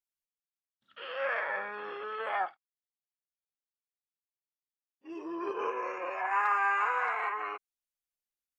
A few mostly-raw zombie growls. The last one is the best in my opinion.